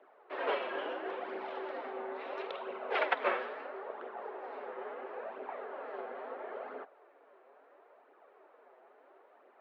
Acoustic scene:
elevator